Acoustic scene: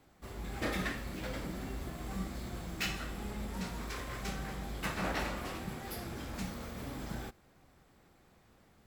cafe